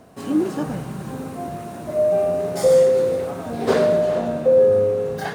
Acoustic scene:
cafe